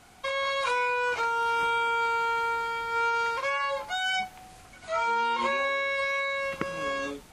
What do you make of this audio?
kid practicing violin under the supervision of an elder teacher. gulang-yu island southern china
violin, gulang-yu, field-recording